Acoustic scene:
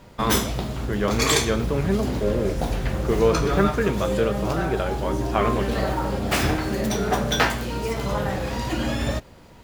restaurant